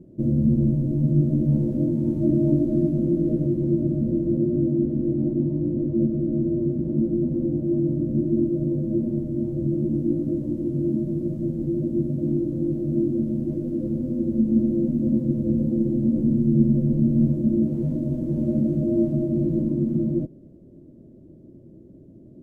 Sound squeezed, stretched and granulated into abstract shapes
abstract, ambient, drone, granular, noise